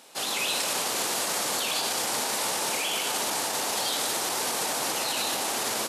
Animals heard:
Common Yellowthroat